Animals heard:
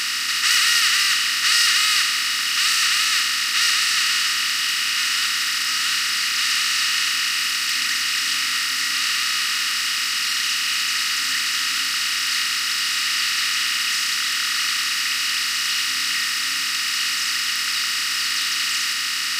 Hadada Ibis